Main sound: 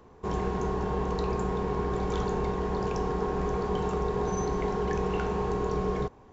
pump